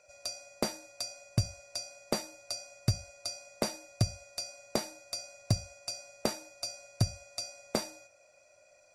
A drum pattern in 11/8 time. Decided to make an entire pack up.
pattern, 8, 08, full, 11-8, drum, 11, kit, 11-08